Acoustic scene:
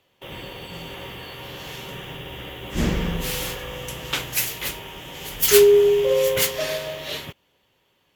elevator